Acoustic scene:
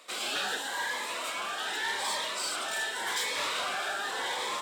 restaurant